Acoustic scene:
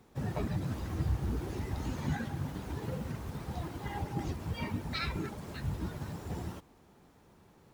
residential area